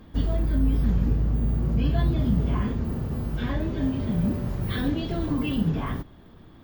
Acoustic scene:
bus